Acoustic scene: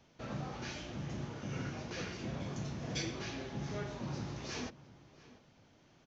crowded indoor